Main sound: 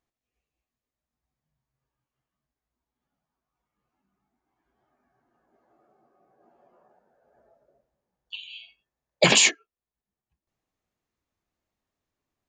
sneeze